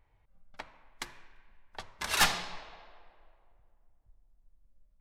Prison Locks and Doors 24 Viewing shutter turn and slide
From a set of sounds I recorded at the abandoned derelict Shoreditch Police Station in London.
Recorded with a Zoom H1
Recorded in Summer 2011 by Robert Thomas
London, Police, Prison, Shoreditch, Station, doors, latch, lock, locks, scrape, squeal